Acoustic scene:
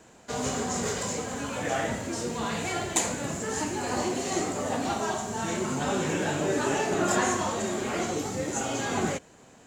cafe